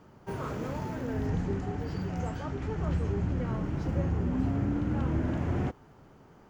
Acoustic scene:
bus